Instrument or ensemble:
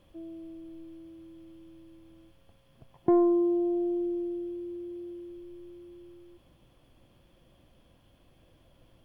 electric guitar